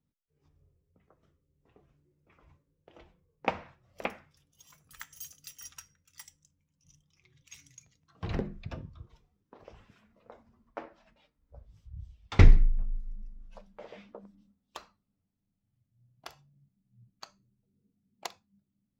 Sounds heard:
door open close, footsteps, keychain, light switch